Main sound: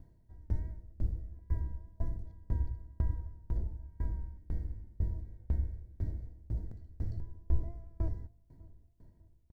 mosquito